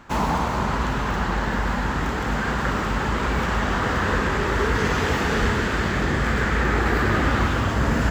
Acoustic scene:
street